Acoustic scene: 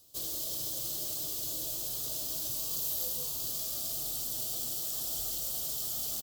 kitchen